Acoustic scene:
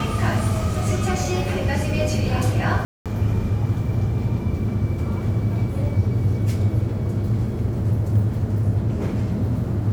subway station